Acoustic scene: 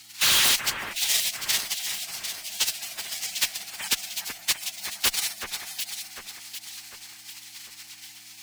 residential area